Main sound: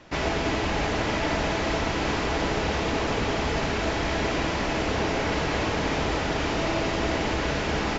fan